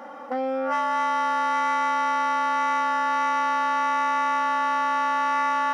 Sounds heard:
wind instrument and woodwind instrument, musical instrument, music